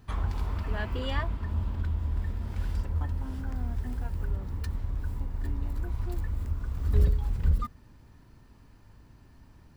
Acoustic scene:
car